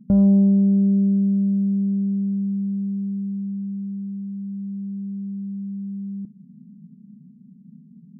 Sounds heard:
bass guitar, guitar, plucked string instrument, musical instrument, music